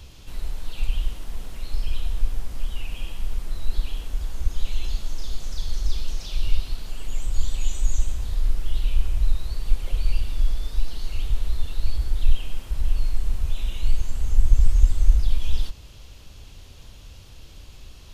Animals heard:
Black-and-white Warbler, Eastern Wood pewee, Ovenbird, Red-eyed Vireo